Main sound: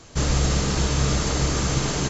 fan